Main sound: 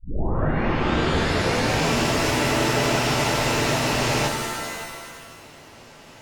fan